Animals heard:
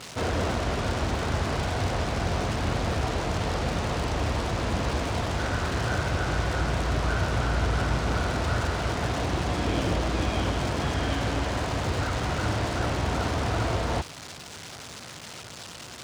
American Crow